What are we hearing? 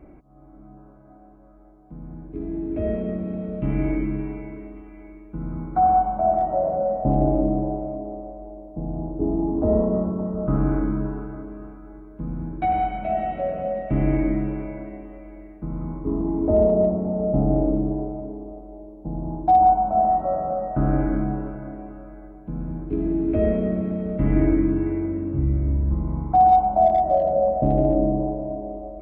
140bpm or 70bpm will work.
Other Remixes of this loop -
Ambiance, Ambient, Atmosphere, Music, Piano, Soundtrack